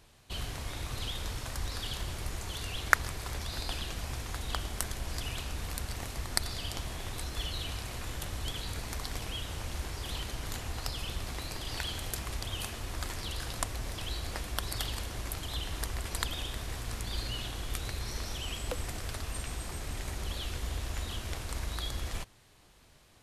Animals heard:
Black-capped Chickadee, Eastern Wood-Pewee, Red-eyed Vireo